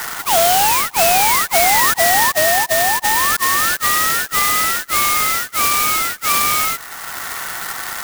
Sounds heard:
animal